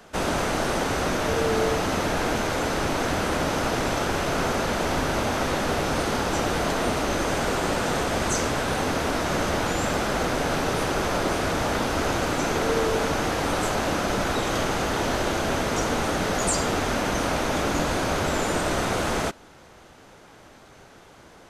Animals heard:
Rufous-capped Warbler